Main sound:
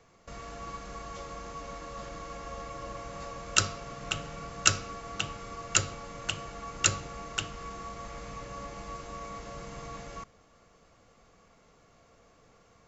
valve